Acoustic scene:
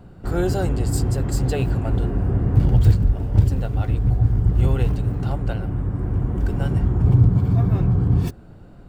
car